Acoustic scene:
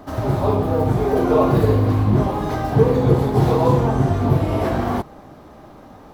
cafe